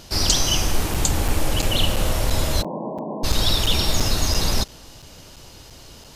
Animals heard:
Black-throated Blue Warbler, Chestnut-sided Warbler, Eastern Chipmunk, Indigo Bunting, Red-eyed Vireo